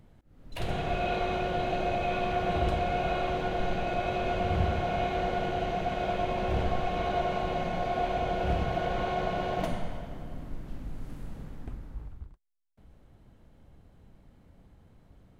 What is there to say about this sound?
STE-006 Classroom - Beamer Screen
Blinding down electrically the beamer screen of a classroom.